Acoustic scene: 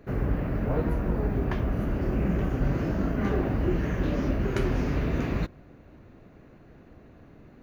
subway station